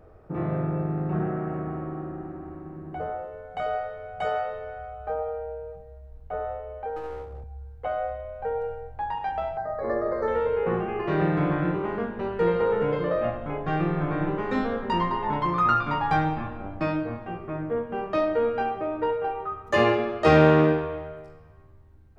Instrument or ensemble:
solo piano